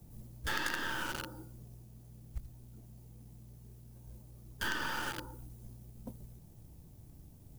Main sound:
sigh